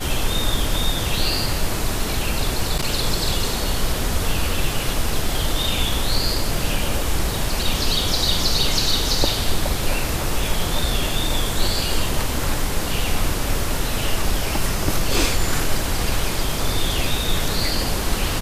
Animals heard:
Black-throated Blue Warbler, Ovenbird, Red-eyed Vireo